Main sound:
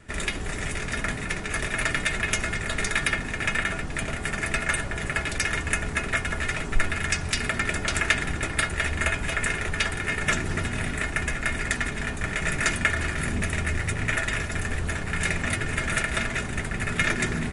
rain